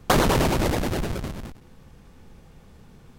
Simple retro video game sound effects created using the amazing, free ChipTone tool.
For this pack I selected the BOOM generator as a starting point.
I tried to stick to C as the root note. Well, maybe not so much in this one..
It's always nice to hear back from you.
What projects did you use these sounds for?